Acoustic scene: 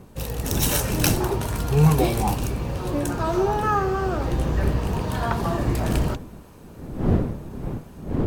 restaurant